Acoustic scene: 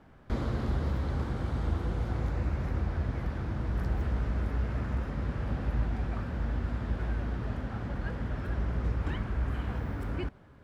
street